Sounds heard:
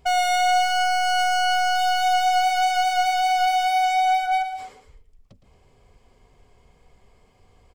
wind instrument and woodwind instrument, musical instrument, music